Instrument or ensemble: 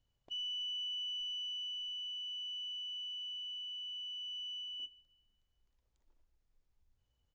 accordion